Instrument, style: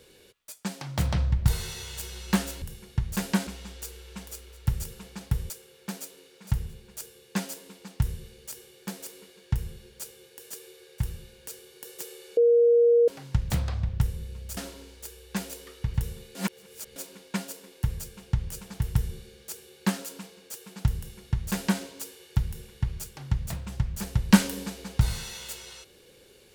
drum kit, jazz